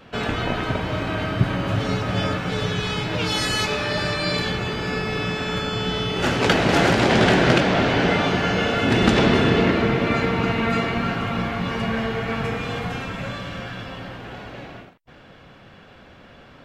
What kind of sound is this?
3 goals (Brazil-Croatia)
football noise freaks in brazil.
device: Canon G1x with tripod at home